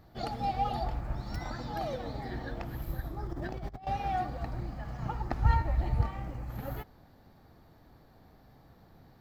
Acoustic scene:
park